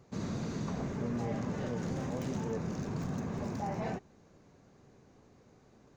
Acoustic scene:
subway